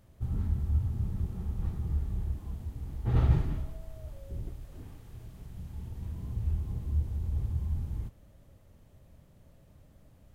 110809-unload in neuenkirchen
09.08.2011: tenth day of ethnographic project about truck drivers culture. Oure in Danemark. unload empty boxes. Sounds of forklift (rumbling, creaking).